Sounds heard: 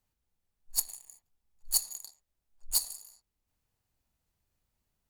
rattle